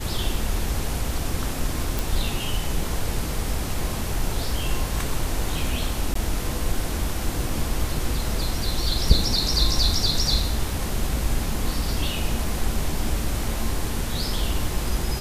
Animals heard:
Black-throated Green Warbler, Ovenbird, Red-eyed Vireo